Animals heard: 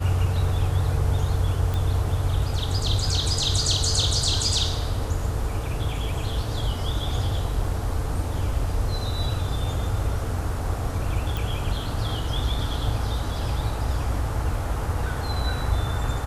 American Crow, Black-capped Chickadee, Northern Cardinal, Northern Flicker, Ovenbird, Purple Finch